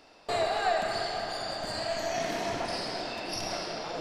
Gritos, tumulto tension